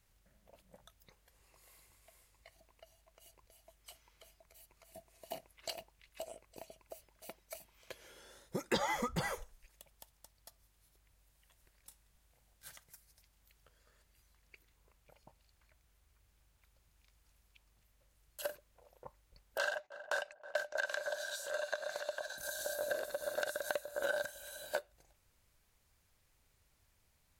Sucking on straw
Draining the last bit of drink out of a glass with a straw. Neutral internal background. Recorded with Zoom H1. Another sound effect from the makers of Release The Clowns Sketch Comedy Podcast.
field-recording, water